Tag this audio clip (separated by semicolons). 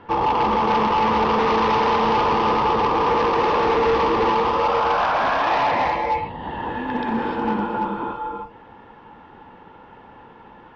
kaoss; musik; noisy; processed; vocals; weird